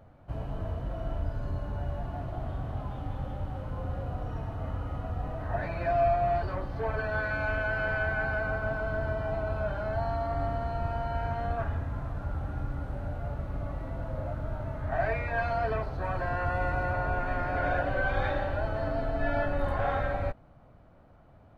istanbul adhan
On the roof of a hotel in the Sultanahmet section of Istanbul, less than a kilometer from the Blue Mosque, the sound of the evening prayers echo from tinny loudspeakers throughout the city. The Blue Mosque is the loudest of the adhans, but you can hear others in the distance as well. Recorded on 26 June 2012 at 10.40pm in Istanbul, Turkey using a Zoom H4. High-pass filter.
Istanbul, mosque, city, ambience, adhan, azan, call, prayer, environment, Blue, muezzin, Muslim, Islam, Turkey